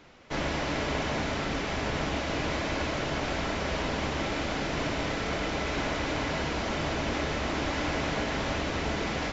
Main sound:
fan